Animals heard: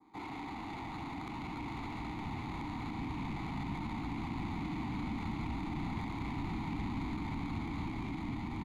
Gray Catbird